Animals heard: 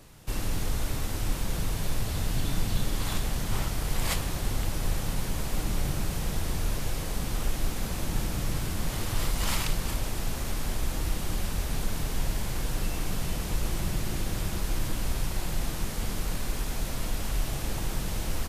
Ovenbird